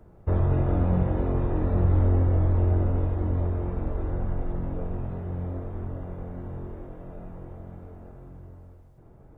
Wrap it up (Full)
Single hit cinematic with break climax and build